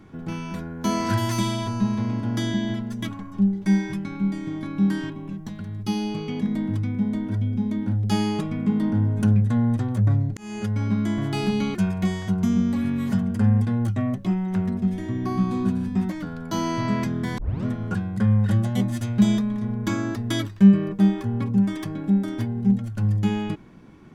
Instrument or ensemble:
acoustic guitar